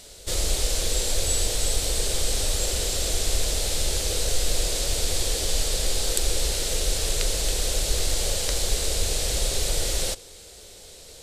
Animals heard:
Golden-crowned Kinglet